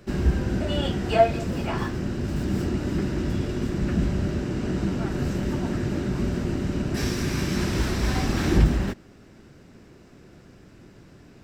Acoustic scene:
subway